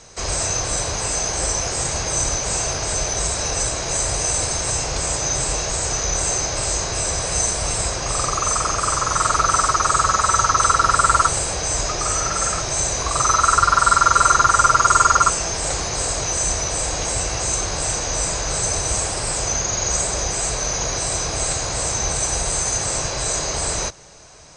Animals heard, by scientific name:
Rhinella ornata